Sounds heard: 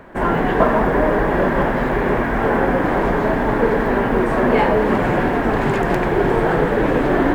train, rail transport, vehicle